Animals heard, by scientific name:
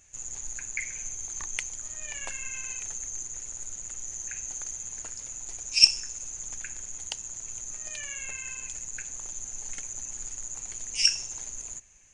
Dendropsophus minutus, Leptodactylus podicipinus, Physalaemus albonotatus